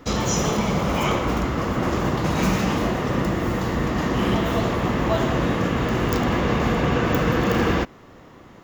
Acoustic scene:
subway station